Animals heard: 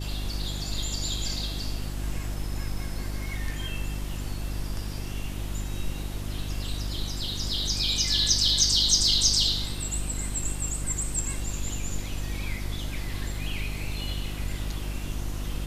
American Crow, Black-and-white Warbler, Black-capped Chickadee, Black-throated Green Warbler, Ovenbird, Red-breasted Nuthatch, Rose-breasted Grosbeak, Wood Thrush